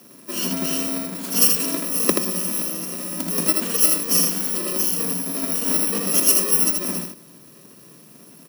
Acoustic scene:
crowded indoor